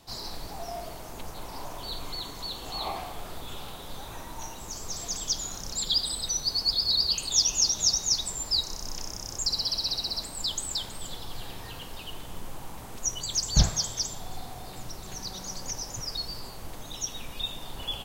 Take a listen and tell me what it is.
Sk310308 woodland voices
The sounds of a spring day at Skipwith Common, Yorkshire, England. Many birds can be heard as well as the sound of walkers and their dogs.